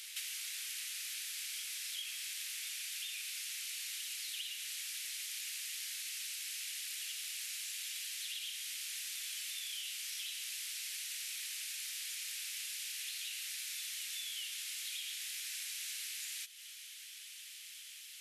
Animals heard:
Blue Jay, Red-eyed Vireo